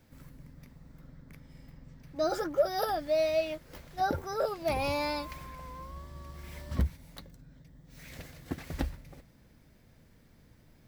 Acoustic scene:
car